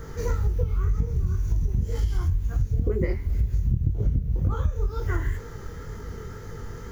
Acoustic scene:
park